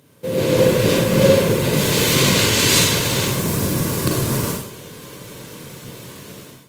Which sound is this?
I'm proud of this single-track sample of myself making wind noises in my room with my AKG. I almost feel like I'm there, if that makes sense.
competition, element, human-sample, wind